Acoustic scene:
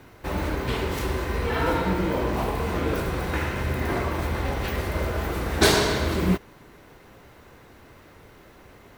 subway station